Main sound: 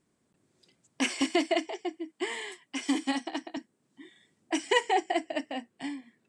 laughter